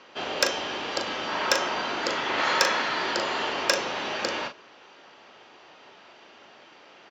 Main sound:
valve